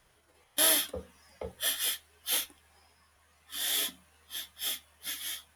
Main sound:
sniff